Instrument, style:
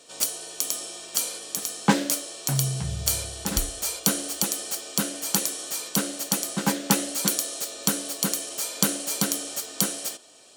drum kit, jazz